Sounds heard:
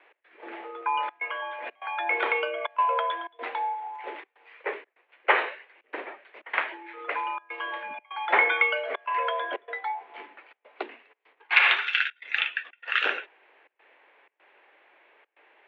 footsteps, keychain, phone ringing